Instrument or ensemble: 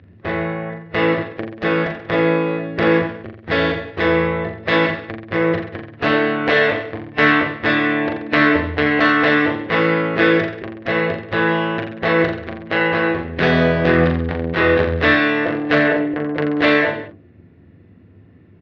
acoustic guitar